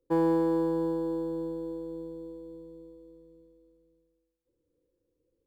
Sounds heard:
acoustic guitar, guitar, plucked string instrument, musical instrument, music